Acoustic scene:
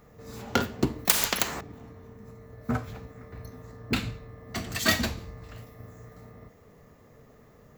kitchen